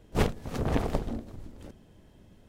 heavy cloth rustle
I just modified it so it can sound like someone took of their coat and threw it on the floor.
cloth, clothing, fabric, heavy, rustle, rustling